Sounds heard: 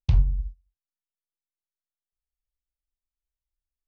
bass drum, drum, percussion, musical instrument, music